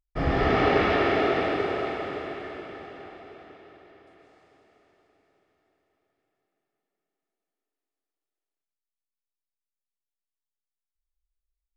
terror scary suspiro whisper
Creeppy sound I made with my voice and some free VSTs
creepy, thrill, phantom, suspense, anxious, spooky, terrifying, terror, background-sound, Gothic, dramatic, sinister, atmos, weird